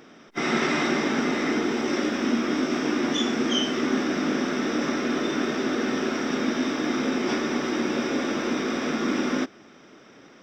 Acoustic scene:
subway